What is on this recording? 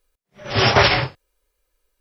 Machine Mechanisme Friction
Clear sound of metal friction in a machine can be used for industrial or background sounds.
Thank you for the effort.